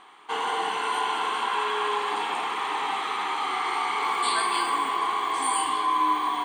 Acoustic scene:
subway